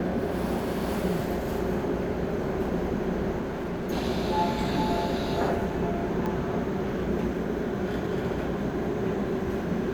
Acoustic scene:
subway